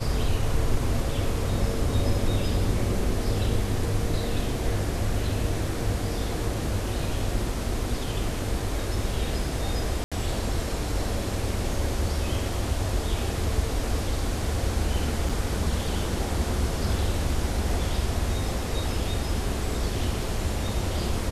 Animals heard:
Red-eyed Vireo, Song Sparrow